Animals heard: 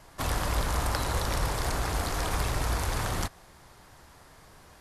Gray Catbird